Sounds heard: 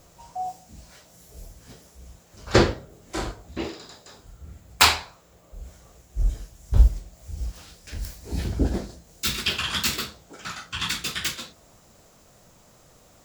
door open close, footsteps, keyboard typing, light switch, phone ringing